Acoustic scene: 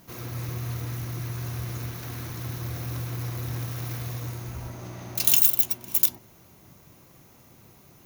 kitchen